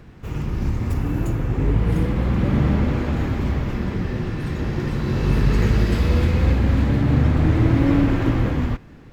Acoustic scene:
bus